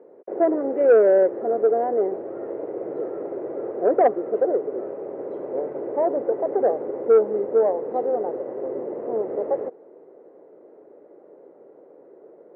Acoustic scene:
residential area